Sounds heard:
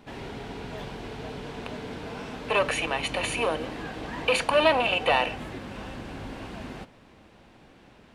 subway and metro and underground, rail transport, vehicle